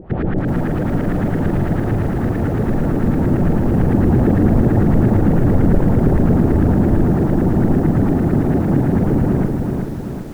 Lires, wind and seawaves
8/8/2011 - Tenth day
This is the last recording of the pack. On the way from Fisterra to Muxía we stopped in a very little town called Lires. This recording was done in the beach at sunset time. There was almost no-one there (although some voices can be heard in the background). It captures the calm in the beach with the sea-waves, the wind and the water.
This recording was made with a Zoom H4n. There are some problems with the windscreen. Actually, i had to discard a big part of the recording because of that...It was very windy and very hard to get a nice recording of the ambience.